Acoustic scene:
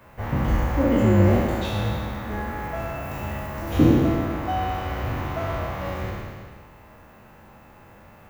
car